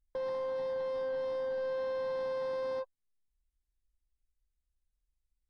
the remixed samples / sounds used to create "wear your badge with pride, young man".
as suggested by Bram